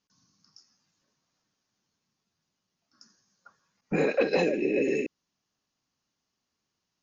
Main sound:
cough